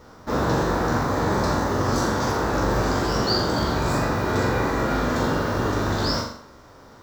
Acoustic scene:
park